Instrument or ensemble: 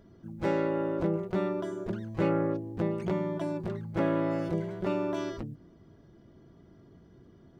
acoustic guitar